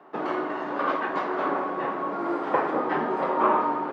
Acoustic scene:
restaurant